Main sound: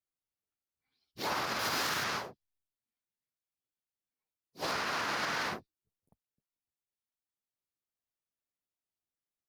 sniff